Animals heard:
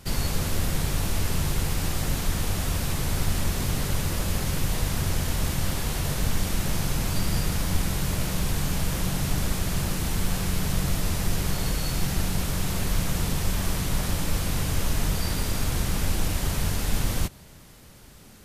Black-throated Green Warbler